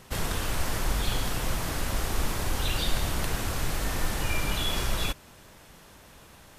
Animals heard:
Hermit Thrush, Red-eyed Vireo